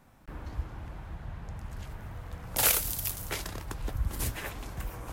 Kick snow leaves
winter, nature, field-recording